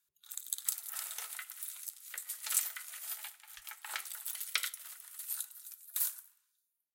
Jewelry moving sounds